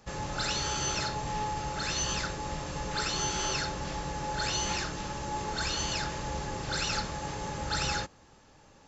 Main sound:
slide rail